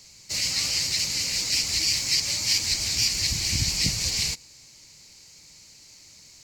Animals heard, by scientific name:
Cicada orni